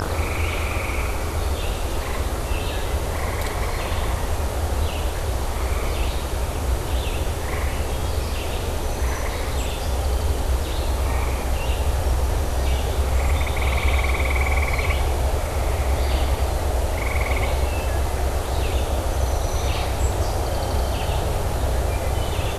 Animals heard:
Red-eyed Vireo, Song Sparrow, Wood Thrush